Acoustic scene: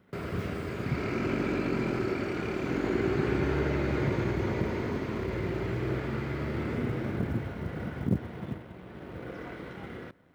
street